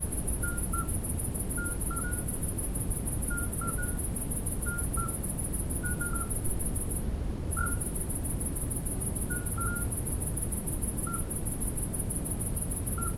Midwife toad extract
Two midwife toads calling. Dordogne, France 2007.